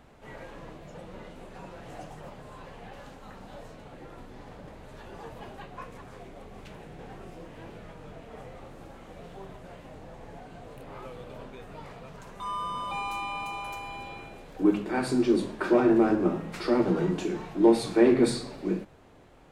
Gatwick Airport waiting area crowd noise and announcement
Waiting area at Gatwick Airport and announcement.